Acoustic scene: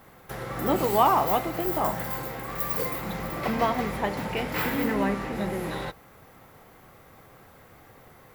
crowded indoor